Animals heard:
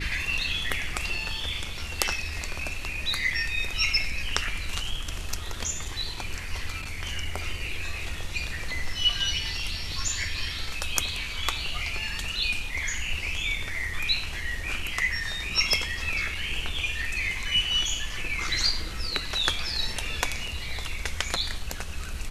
Chinese Hwamei, Hawaii Amakihi, Iiwi